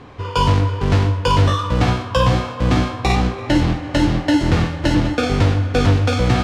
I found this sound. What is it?
Overworld Synth and bass
A full loop with video game sounding synths with modern sounding dance music. Perfect for happier exciting games. THANKS!
happyhardcore, palumbo, sega, synth1, tim, trance, videogame, v-station